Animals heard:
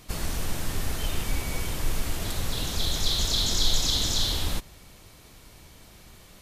Black-throated Green Warbler, Hermit Thrush, Ovenbird